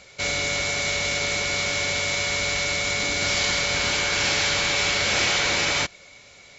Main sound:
pump